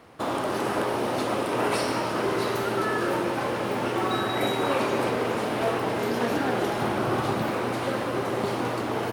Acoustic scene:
subway station